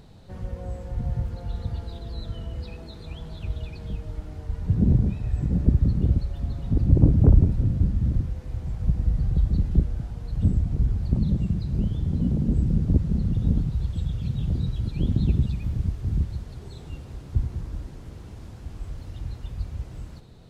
Field recording of last bit of tornado warning test on University of Central Arkansas campus, Conway. Occurs every Wednesday at noon. Mono recording.